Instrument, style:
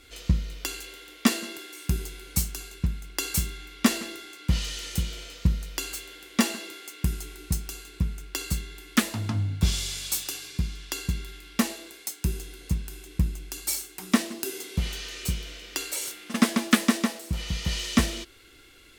drum kit, rock